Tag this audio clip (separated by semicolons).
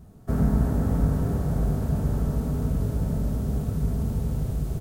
sustain; interior; piano; pedal; string